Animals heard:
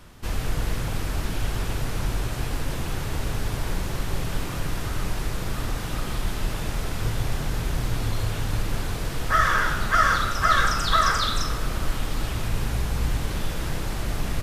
American Crow, Ovenbird